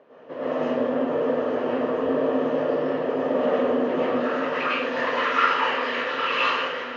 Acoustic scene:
restroom